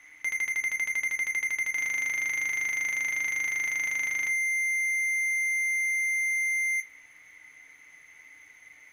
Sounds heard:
ringtone, telephone, alarm